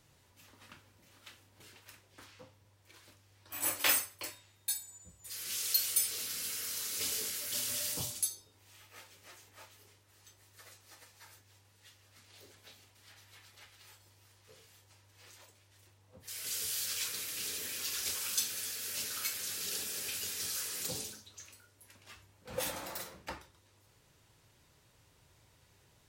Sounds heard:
cutlery dishes, footsteps, running water, wardrobe drawer open close